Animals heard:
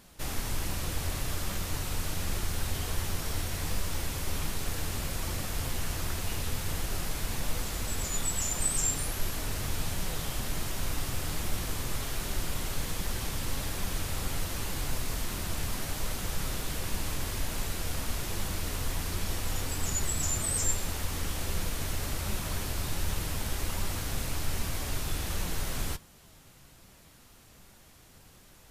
Black-throated Green Warbler, Blackburnian Warbler, Blue-headed Vireo